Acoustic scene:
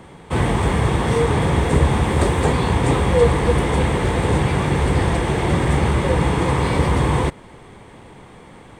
subway